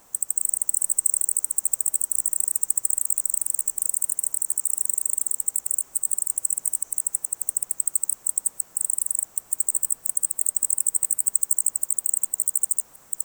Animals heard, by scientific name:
Decticus albifrons